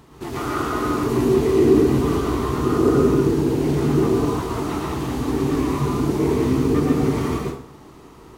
Greylag Geese honking, airplane overheading, and some noise of wind on reed and grasses. Sennheiser MKH60 + MKH30 into Shure FP24 and Edirol R09 recorder